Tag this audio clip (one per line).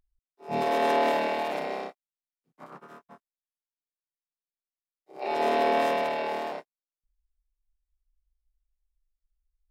I
if
Let
Now
talk
tomorrow